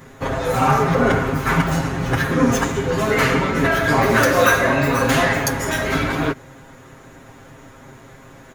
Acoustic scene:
crowded indoor